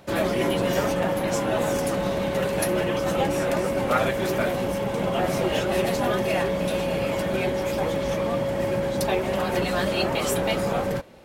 Inside the Madrid subway (Metro).
Very crowded, a couple of stations travelled.
You can hear the recorded announcement over the PA naming the Stations.
Next Stop: Mar De Cristal. Next Stop: Campo De Las Naciones.
(Próxima estación...)
announcement, crowded, madrid, people, spanish, subway, transportation